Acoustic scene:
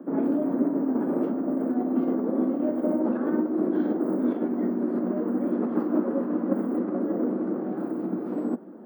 bus